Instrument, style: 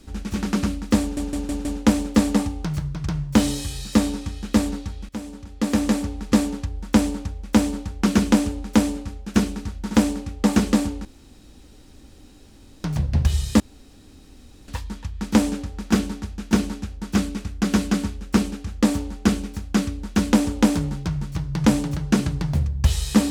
drum kit, rock